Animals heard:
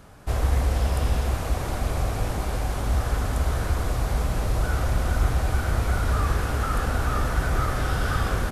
American Crow